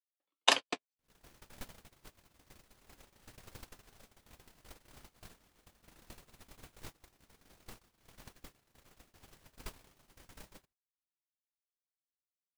delphis COFFEE BOTTLE PUT BACK 2
bottle, coffee, fx, machine